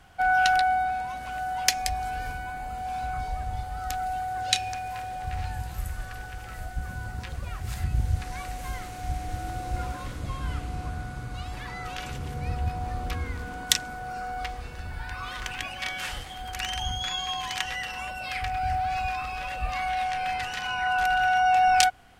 Late summer, 10:00 A.M. on the first Wednesday of the month. Slowly walking past St. Benedict's Elementary between 2nd and 4th. Kids playing as the last tornado siren test of the season goes off at 00:47. as the siren begins, a big empty-sounding truck or school bus goes by. At one point a kid yells tornado. Kids scream. At 02:51 as the siren makes a particularly loud sweep a teacher blows a whistle. Probably means recess is over. My long fiberglass NFB white cane hits various things, the sidewalk, a chain-link fence, light posts, leaves, and the curb at the beginning when I walk on soft ground between 2nd and 3rd where there is no sidewalk. Other traffic along brick streets can be occasionally heard. My mic jostles a bit when I quickly cross 3rd. I end the file a bit before I cross 4th. Recorded with Zoom IQ7 with IPhone SE2020 & Voice Memos, then edited from larger MP4 with Goldwave on the PC.